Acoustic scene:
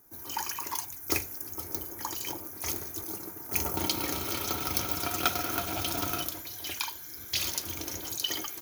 kitchen